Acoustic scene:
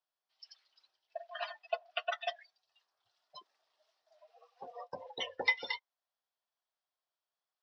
kitchen